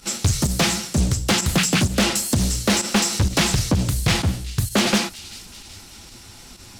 another classic break
made with a Roland MC-303 (this is not a factory pattern!)
breakbeat, jungle